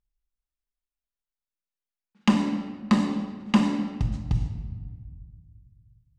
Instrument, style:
drum kit, funk